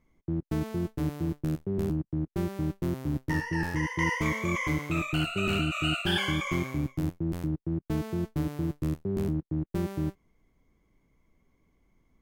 Eerie Strolling
A loop for an eerie yet medium-fast paced setting.